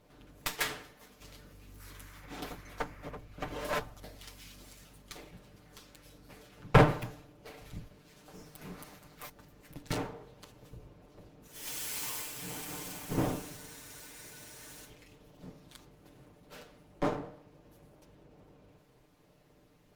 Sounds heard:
cutlery dishes, door open close, footsteps, running water, wardrobe drawer open close